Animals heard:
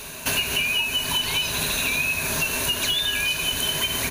Sulphur-breasted Bushshrike